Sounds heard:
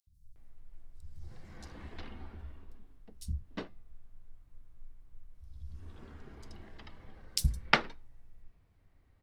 drawer open or close, domestic sounds and home sounds